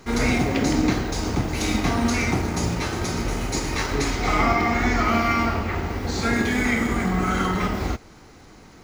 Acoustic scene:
cafe